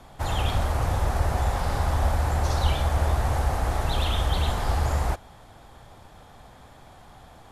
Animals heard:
Red-eyed Vireo